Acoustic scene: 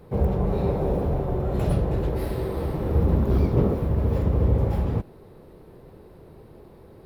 bus